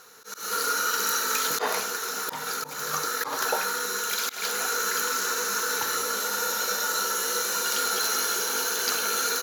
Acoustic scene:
restroom